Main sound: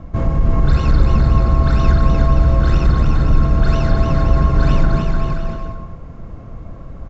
slide rail